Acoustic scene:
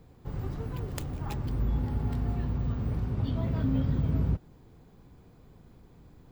bus